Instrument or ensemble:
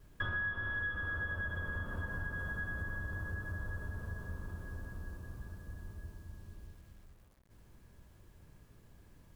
grand piano